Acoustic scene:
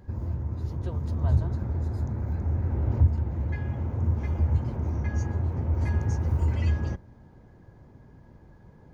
car